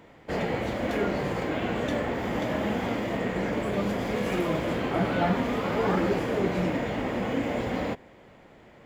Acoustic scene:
cafe